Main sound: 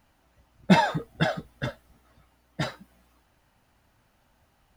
cough